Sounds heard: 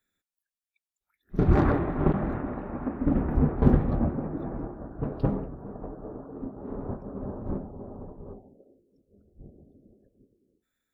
thunder, thunderstorm